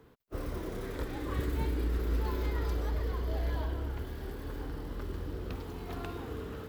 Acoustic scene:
residential area